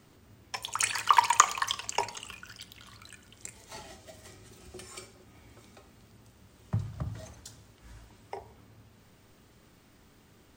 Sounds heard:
running water